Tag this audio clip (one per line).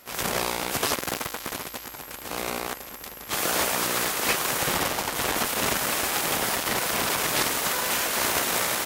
glitches
static
electromagnetic
EMF
glitch
soundscape
hum
electromagnetic-pickup
iphone
weird
machine
ambience
electromagnetic-field
field-recording
drone
noise
experimental
smartphone
electronic
radio
effect
computer
ambient
strange
fx
electro-pickup
buzz
interference
electromagnetic-frequencies
electrical